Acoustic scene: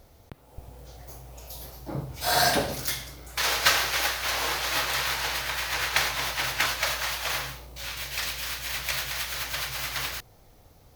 restroom